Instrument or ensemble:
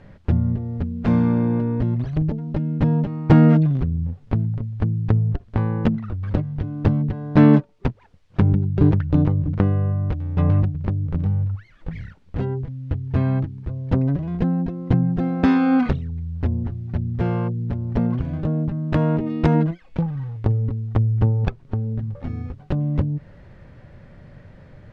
acoustic guitar